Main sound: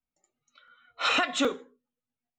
sneeze